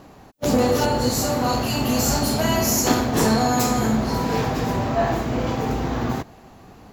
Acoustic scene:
cafe